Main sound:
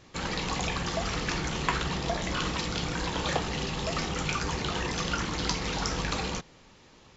pump